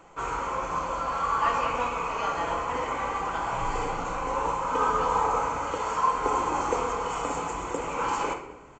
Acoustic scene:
subway station